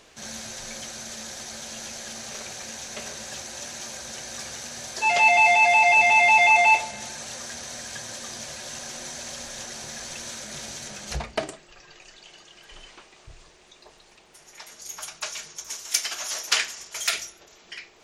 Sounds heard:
bell ringing, keychain, running water